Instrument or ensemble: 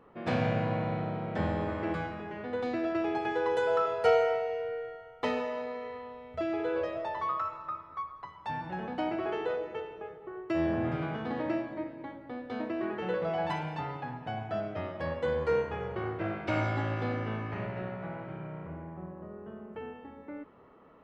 solo piano